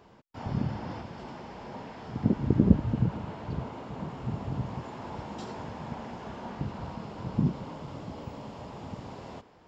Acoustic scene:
street